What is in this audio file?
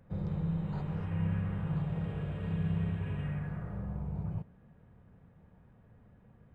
Ambient Space Noise 1 (30bpm 6m 24s)
Loopable, ambient noise, 6 mins 24 seconds long. Recorded at 30bpm in Ableton Live 10.
industrial, space, ambient